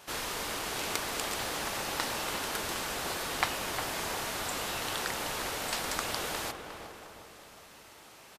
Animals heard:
Red-eyed Vireo